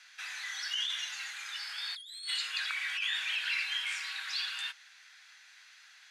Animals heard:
Hawaii Creeper, Iiwi, Red-billed Leiothrix